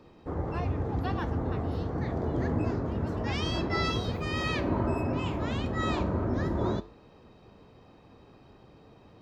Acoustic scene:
residential area